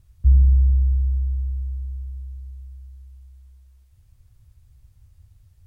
Shaman Hand Frame Drum 04 03
Shaman Hand Frame Drum
Studio Recording
Rode NT1000
AKG C1000s
Clock Audio C 009E-RF Boundary Microphone
Reaper DAW